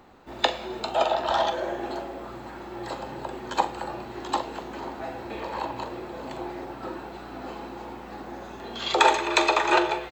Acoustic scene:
cafe